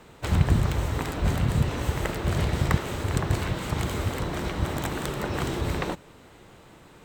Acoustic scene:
subway station